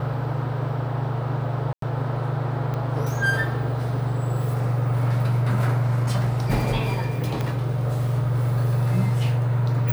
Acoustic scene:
elevator